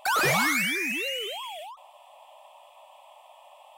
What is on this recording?
SFX Powerup 32
8-bit retro chipsound chip 8bit chiptune powerup video-game
8-bit, chipsound